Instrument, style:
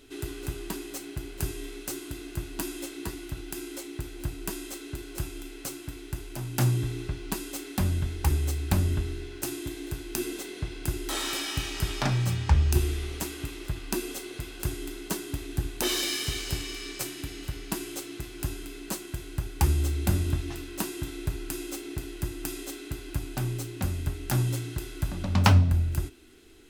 drum kit, latin